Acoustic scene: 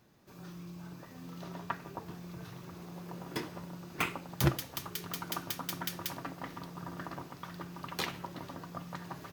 kitchen